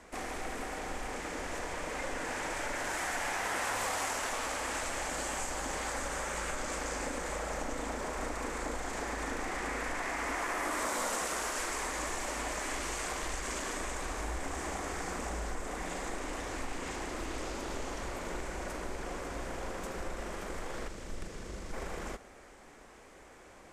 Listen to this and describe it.
Cars on street
ambience, car, cars, city, street, transport